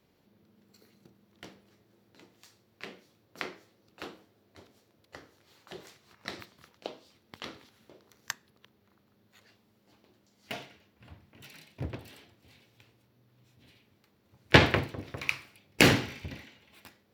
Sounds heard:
footsteps, light switch, wardrobe drawer open close